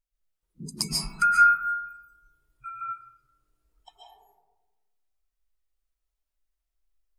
Fluorescent lamp start 1
fluorescent tube light starts up in my office. Done with Rode Podcaster edited with Adobe Soundbooth on January 2012
fluorescent, light, office, start, switch